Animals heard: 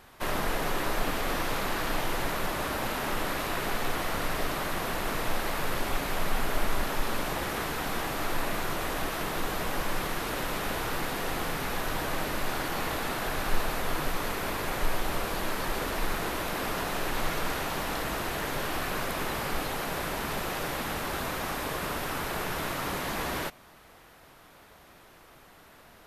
unidentified bird